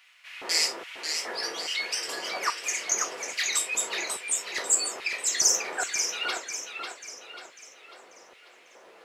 Tui bird, distant Tui birds, background waves
A New Zealand Tui bird singing. The bird sits in a bush close-by and produces various colourful noises with short breaks. Other, more distant Tuis answering. In the background the waves of the ocean, slight wind. The Tui hops from branch to branch. Towards the end a soft cricket.
Post-processing: a soft low-shelf to weaken the noise of the wind.
New-Zealand, bird, field-recording, nature, birdsong